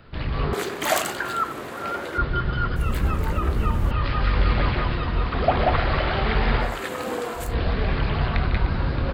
Puerto de Baiona
Binaural, Field-recording, Mar, Paisaje-Sonoro, Sea, Soundman-OKM, Soundscape, Vigo